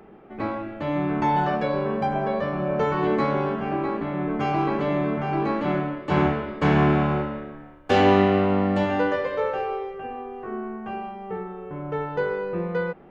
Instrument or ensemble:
solo piano